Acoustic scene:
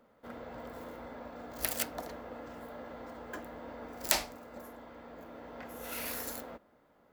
kitchen